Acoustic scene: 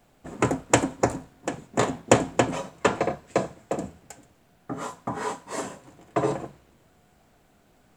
kitchen